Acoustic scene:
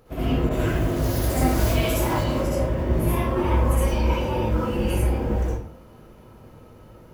subway